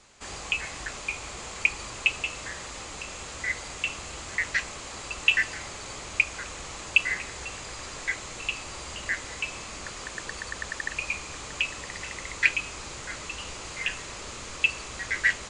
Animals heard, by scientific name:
Boana bischoffi, Sphaenorhynchus surdus